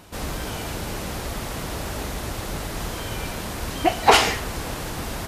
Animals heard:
Blue Jay